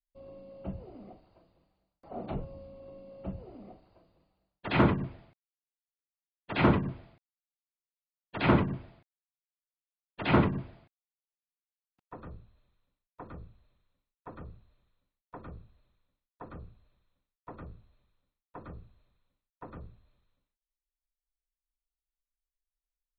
I have used 4 of my edited printer sounds (eps002,005,006 and 011) to create the sound of a robot walking at various paces
Speed of takes:
1: normal
2: 10% faster
3: 20% faster
4: 50% faster
5: 100% faster
6: 10% slower
7: 20% slower
8: 50% slower
Made in Audacity.